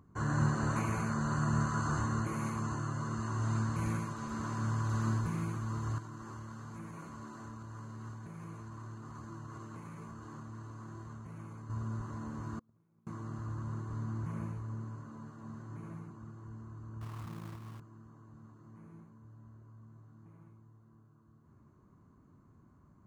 voice drone
strange vocal effect
drone, vocals, voice